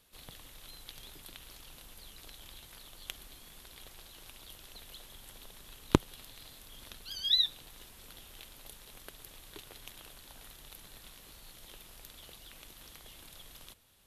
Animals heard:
Eurasian Skylark, Hawaii Amakihi